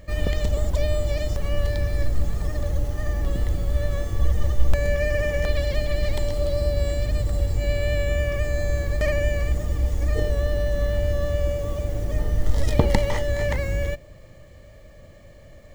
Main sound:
mosquito